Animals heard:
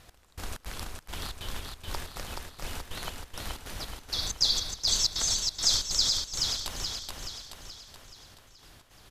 Ovenbird, Red-eyed Vireo